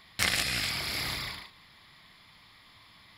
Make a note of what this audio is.
Z-Fem 01 - Roar
Female Zombie Roar Type 01 From my ZOMBIE VOICE sound pack.